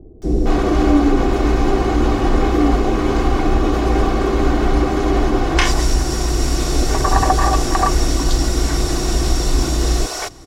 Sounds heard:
engine